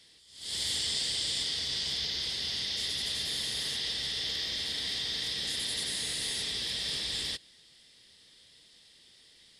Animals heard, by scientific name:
Pauropsalta mneme